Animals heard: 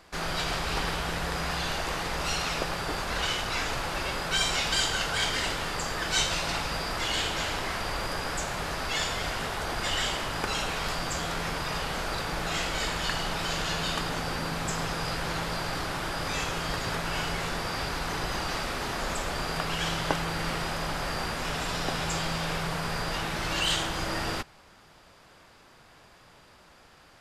Crimson-fronted Parakeet, Rufous-capped Warbler